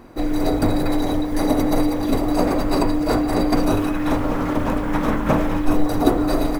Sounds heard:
engine